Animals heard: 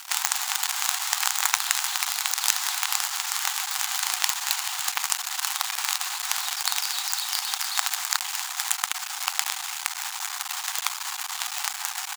Ovenbird